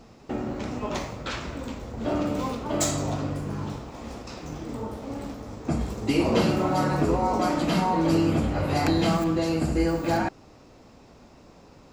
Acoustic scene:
crowded indoor